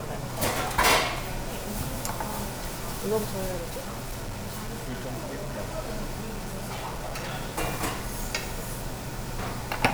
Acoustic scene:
restaurant